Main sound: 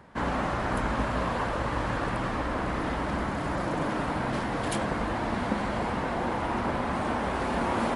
motorcycle